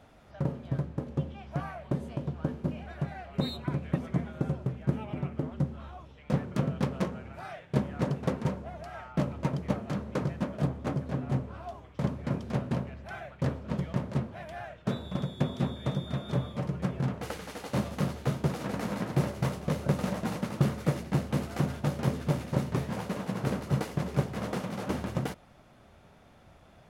batucada far away distance barcelona
11 setembre background crowd people and radio talking in catalan
atmospheric, barcelona, background-sound, background, ambience, ambient, general-noise, batucada, away, distance, far, distant